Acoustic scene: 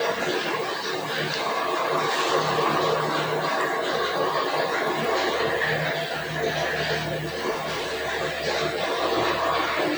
elevator